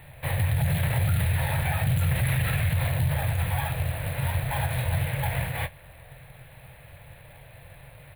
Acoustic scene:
bus